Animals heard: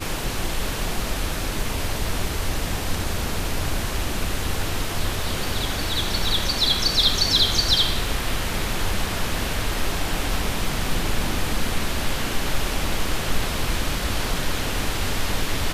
Ovenbird